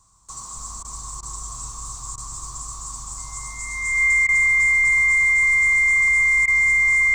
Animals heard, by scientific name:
Magicicada tredecula